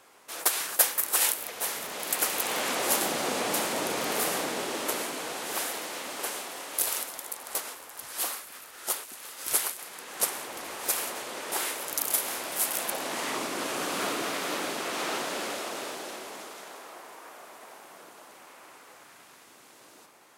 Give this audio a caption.
Beach, Pebble: Walk, Jog
Walking on a pebble beach, various pace speeds.
Stereo XY-coincident pair @ 44k1Hz.